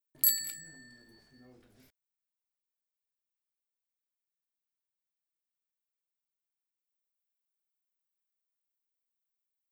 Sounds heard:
bicycle bell, alarm, bicycle, vehicle, bell